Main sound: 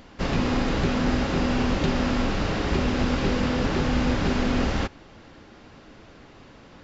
slide rail